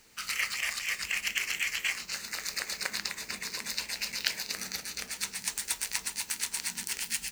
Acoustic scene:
restroom